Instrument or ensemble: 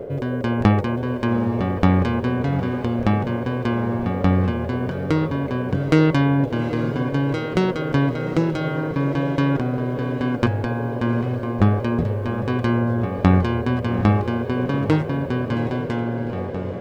acoustic guitar